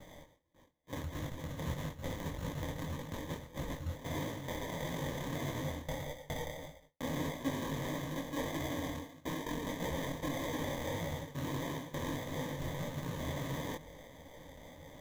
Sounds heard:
cutlery dishes, footsteps, wardrobe drawer open close